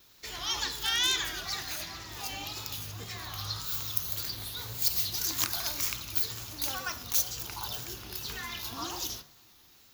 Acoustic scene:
park